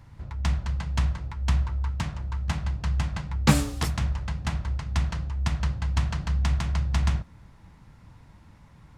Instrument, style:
drum kit, jazz